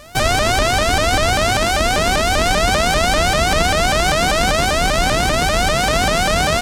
I took a random image I made of a triple spiral and ran it through the VirtualANS. This could be used for some crazy ambient sounds in a game.